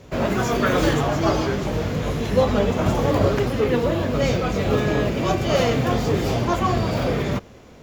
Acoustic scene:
crowded indoor